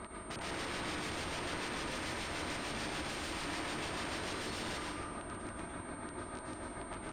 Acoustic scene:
park